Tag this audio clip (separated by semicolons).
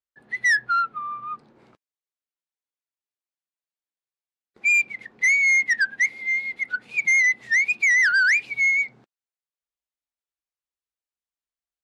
Water; Animals; Field-Recording